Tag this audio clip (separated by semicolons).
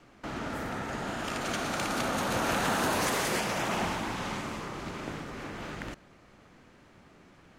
ambience; asphalt; car; cars; city; field-recording; noise; puddle; rain; raindrops; road; street; traffic; wet